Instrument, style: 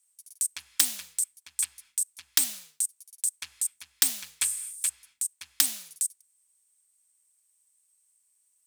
drum kit, hiphop